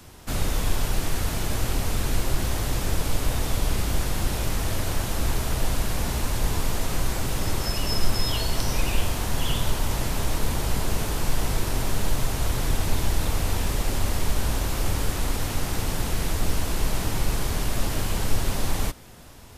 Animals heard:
Black-throated Green Warbler, Scarlet Tanager